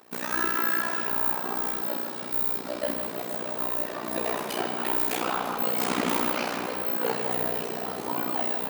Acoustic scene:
cafe